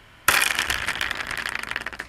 Another sonic visit to my sons toy box with my trusty Olympus recorder. Tags and name describe the item and it's intended (or unintended sound).